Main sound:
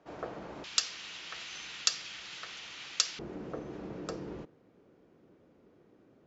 valve